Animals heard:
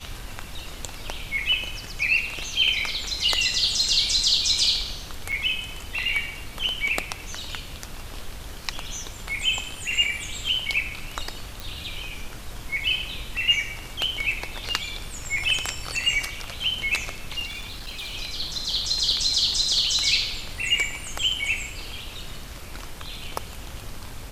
American Robin, Black-throated Green Warbler, Blackburnian Warbler, Eastern Kingbird, Ovenbird, Red-eyed Vireo, Yellow Warbler